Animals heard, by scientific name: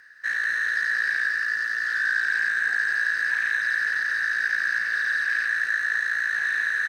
Gryllotalpa africana